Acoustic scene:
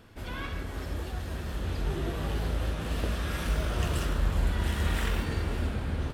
residential area